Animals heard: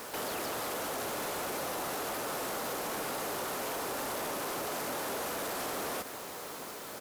White-crowned Sparrow